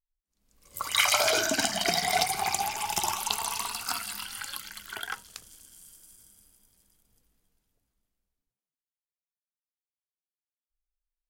Sparkling Water 01
Pouring Perrier sparkling water into a glass
DIY contact mic
2018